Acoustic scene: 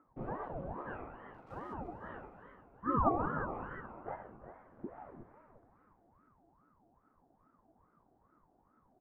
elevator